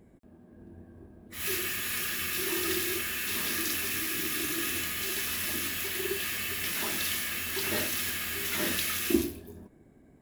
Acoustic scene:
restroom